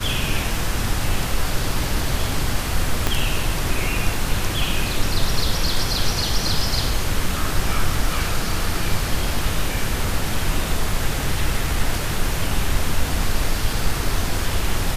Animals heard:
American Crow, American Robin, Ovenbird